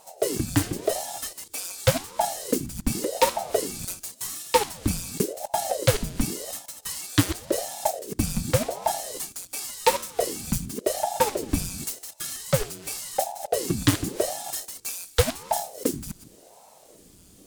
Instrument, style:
drum kit, hiphop